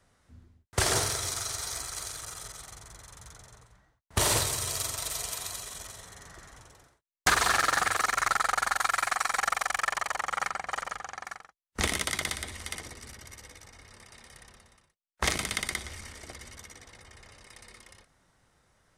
Wire explosions / vibrations
Metal wire on old country fence twanged to produce these sounds, but some evidence of rural environment in b/ground.
Look for my half-speed version too.
bang, explosion, industrial, metal, sci-fi, twang, vibration, wire